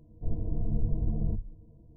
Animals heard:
Winter Wren